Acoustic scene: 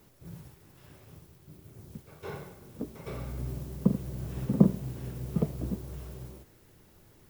elevator